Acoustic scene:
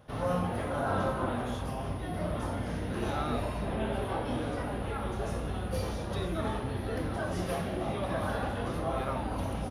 cafe